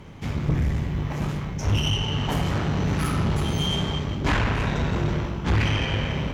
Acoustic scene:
elevator